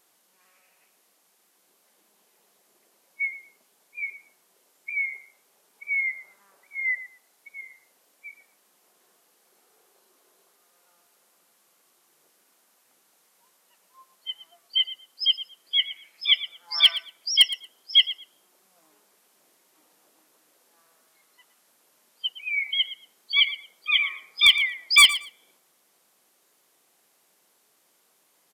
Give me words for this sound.
Two Buzzards
A mono field-recording of two Common Buzzards (Buteo buteo).One ( a juvenile I suspect)is fairly close and perched on a tree, the other is flying around and off axis most of the time. At 4:50 the bird leaves the perch and flies directly towards the mic while calling. Rode NTG-2 > FEL battery pre-amp > Zoom H2 line in.
bird, buzzard, birds, buteo-buteo, field-recording, raptor, common-buzzard, mono